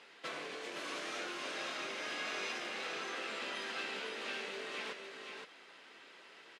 Tokyo - Mall 1
Walking past a pachinko parlour then into a Tokyo shopping mall. Lots of swirling ambient sounds, snatches of radios, toys and TVs. Sounds like it could be processed but isn't. Recorded in May 2008 using a Zoom H4.